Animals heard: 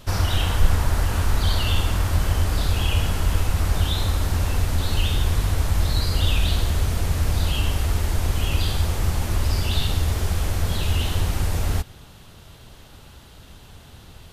Red-eyed Vireo